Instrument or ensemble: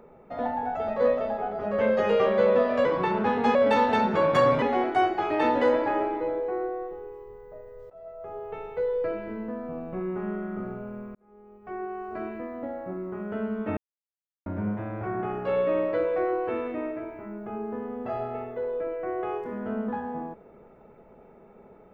solo piano